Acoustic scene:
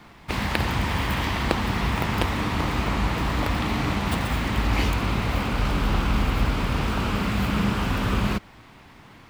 street